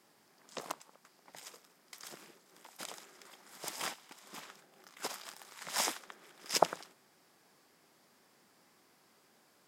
Woodland Walk
A binaural field-recording of walking through a woodland.The recording begins at a creaky gate followed by a visit under a bridge to check if birds are nesting there, then the walk through the woods over varying terrain , leaves stony track and grassland. DIY Panasonic WM-61A binaural mics > FEL BMA1 >Zoom H2 line-in.
creak, footsteps, water, stream